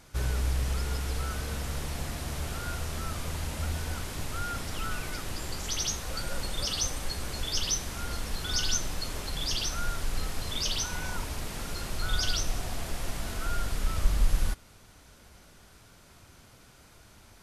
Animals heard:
Cabanis's Wren, Laughing Falcon